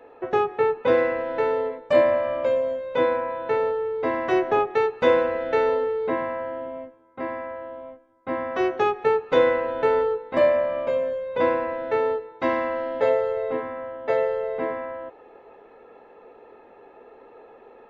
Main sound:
piano